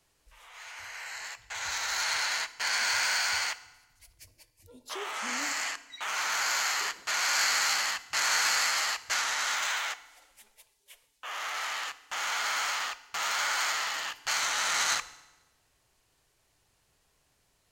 This is the voice of a 3 week old cockatiel going crazy because I picked him up.
baby-bird, bird, cockatiel, field-recording, scream, screech